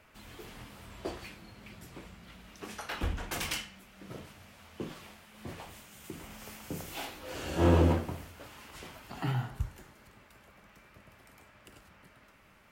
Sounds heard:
footsteps, keyboard typing, window open close